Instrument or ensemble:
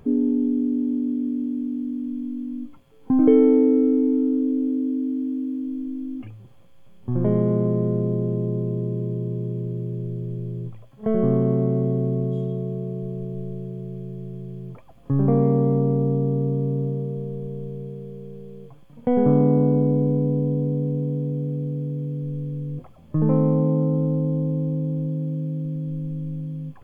electric guitar